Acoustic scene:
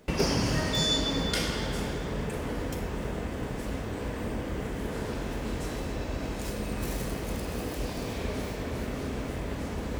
subway station